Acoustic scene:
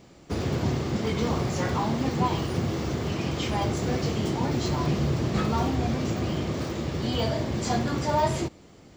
subway